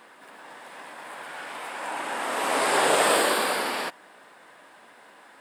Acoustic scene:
street